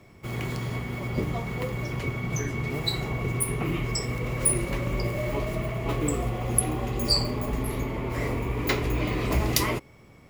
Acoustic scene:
subway